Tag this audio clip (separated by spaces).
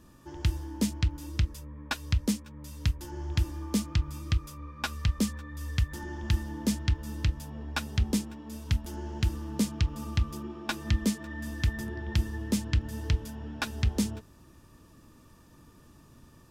chillout cyber d e f love meh my-loss processed sci-fi Tin-flute type-beat Valentines-Day vocals